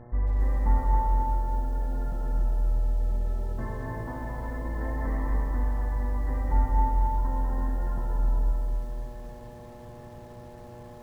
Loopy Sad 5
Needed a good sad track for my videos. I find sad a lot harder to compose than happy. Hopefully it fits, but if it doesn't work for me, maybe it will work for you!
piano, cinematic, organ, melancholic, looping, loop, sad, soundtrack, melodic, music, loops, musical